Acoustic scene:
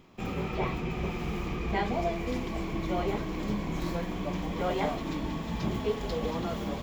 subway